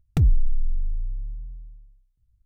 Mbase kick 01
i recorded this with my edirol FA101.
not normalized
not compressed
just natural jomox sounds.
enjoy !
bassdrum, analog, kick, jomox, bd